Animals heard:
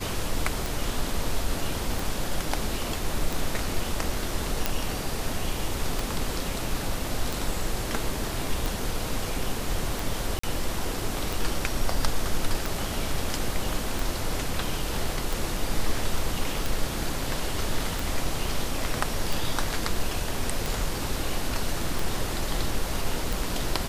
Black-throated Green Warbler